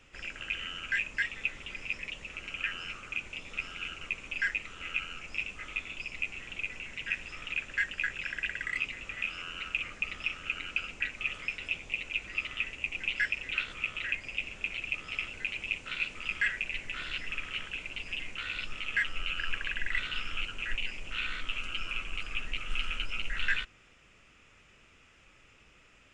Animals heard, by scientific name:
Boana bischoffi, Boana leptolineata, Dendropsophus nahdereri, Scinax perereca, Sphaenorhynchus surdus